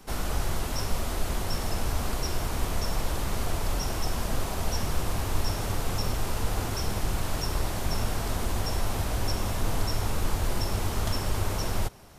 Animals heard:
Red Squirrel